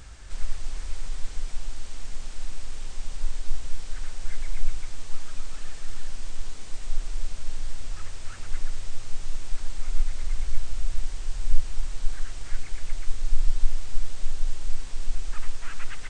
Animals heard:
Band-rumped Storm-Petrel